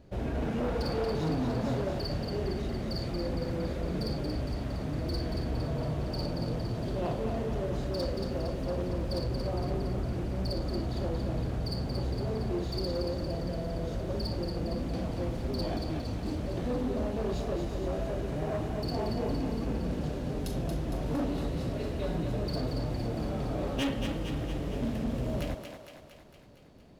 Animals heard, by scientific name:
Acheta domesticus